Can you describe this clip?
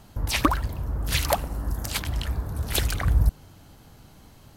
Water Footsteps
Recorded using a zoom h2n recorder. Footsteps walking through water. Edited in audacity.
walk, water